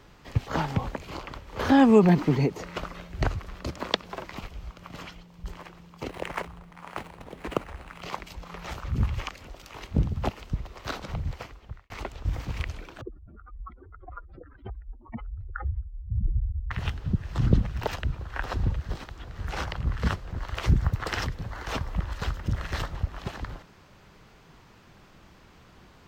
This is a recording of me walking in the mountains in the south of France, you can hear me briefly talking to my dog, but mostly the sound of the shoes on the dust and rocks.
Recorded with an iPhone 10.
crackling, field-recording, mountain, mountains, rocks, sand, walking